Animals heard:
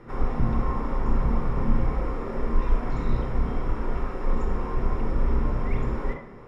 Northern Cardinal